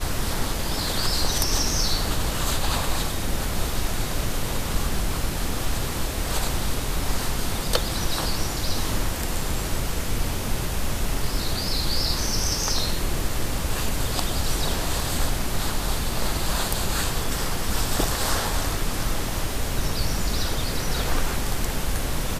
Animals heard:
Golden-crowned Kinglet, Magnolia Warbler, Northern Parula